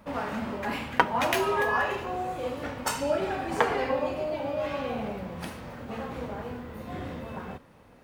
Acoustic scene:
restaurant